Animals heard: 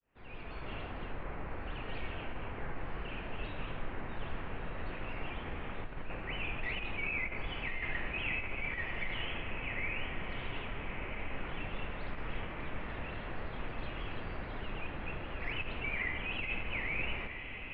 Black-and-white Warbler, Black-throated Green Warbler, Ovenbird, Red-eyed Vireo, Rose-breasted Grosbeak